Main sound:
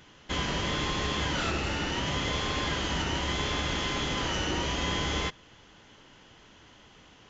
pump